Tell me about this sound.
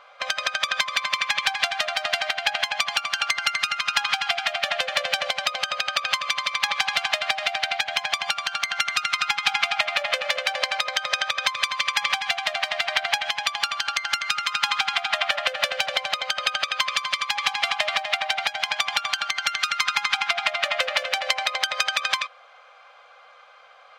Synthetic Pluck (delay)
Synthetic Pluck in Serum.
Dance, EDM, Electric